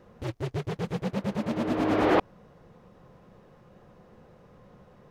Laser Charge
Sound effect made using Ableton's Operator and Analog synths. Can be sped up or slowed down for variation.
beam, charge, charging, energy, laser, powerup, sci-fi, space, spaceship, weapon